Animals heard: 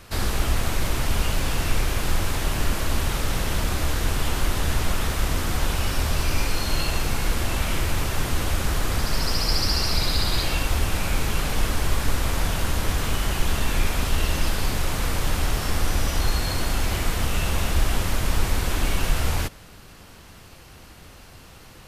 American Robin, Black-throated Green Warbler, Pine Warbler